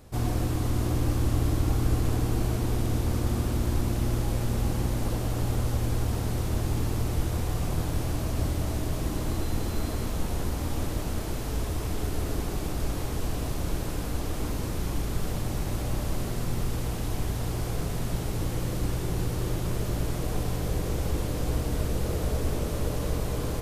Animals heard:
White-throated Sparrow